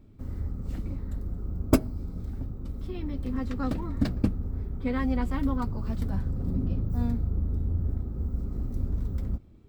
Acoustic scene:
car